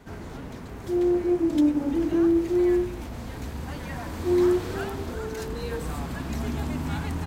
Ambiance in the streets of Copenhagen, with cars passing. A tuba player practises somewhere
city, street, voice, field-recording, ambiance, tuba, streetnoise